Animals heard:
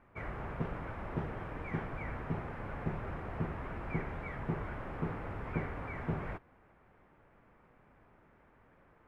Black-chested Jay